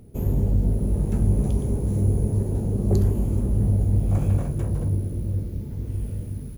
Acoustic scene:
elevator